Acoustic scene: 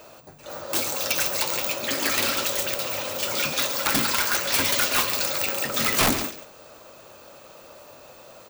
kitchen